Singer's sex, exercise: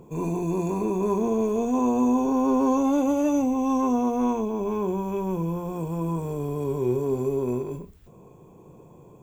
male, scales